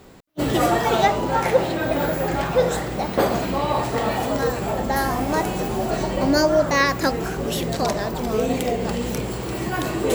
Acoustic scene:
cafe